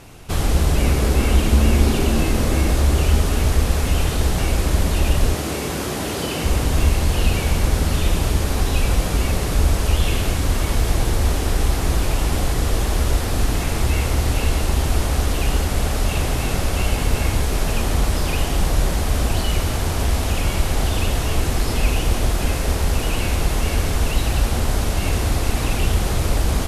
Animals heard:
Red-eyed Vireo, White-breasted Nuthatch